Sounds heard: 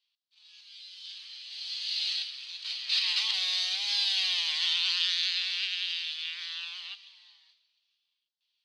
motorcycle, motor vehicle (road), vehicle